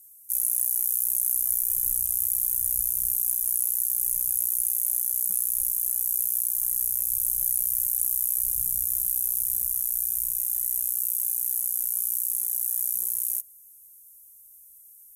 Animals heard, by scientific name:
Gampsocleis glabra